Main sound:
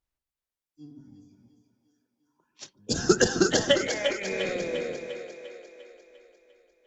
cough